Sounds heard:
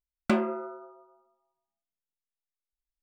snare drum, drum, percussion, musical instrument, music